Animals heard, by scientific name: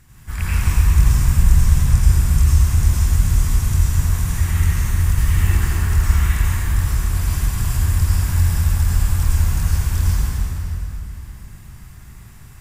Stauroderus scalaris